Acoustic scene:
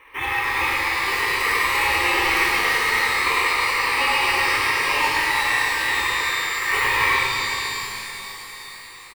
restaurant